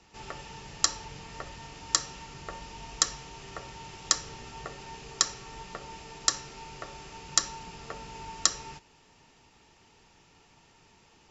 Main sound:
valve